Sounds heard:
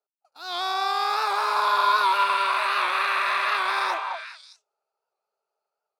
screaming, human voice